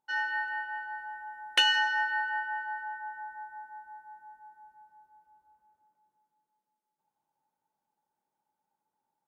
Three Bells,Ship Time
As early as the 15th Century a bell was used to sound the time on board a ship. The bell was rung every half hour of the 4 hour watch.Even numbers were in pairs, odd numbers in pairs and singles.
3-bells, maritime, ships-bell, seafaring, naval, ship, ding, nautical, sailing, bell, time